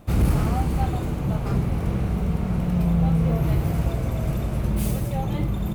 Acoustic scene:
bus